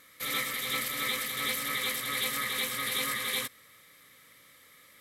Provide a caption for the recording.
sample to the psychedelic and experimental music.